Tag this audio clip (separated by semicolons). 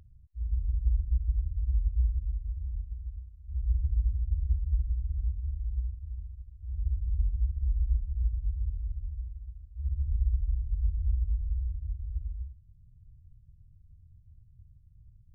anxious; bass; breathe; creepy; drama; ghost; haunted; horror; phantom; scary; sinister; spooky; stress; tension; terrifying; terror; thrill